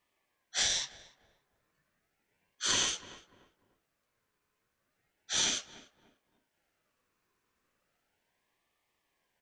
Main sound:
sniff